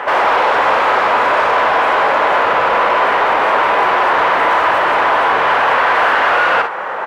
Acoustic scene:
street